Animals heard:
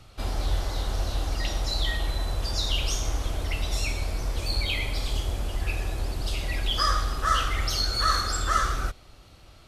American Crow, Gray Catbird, Ovenbird